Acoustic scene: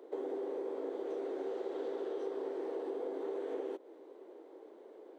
bus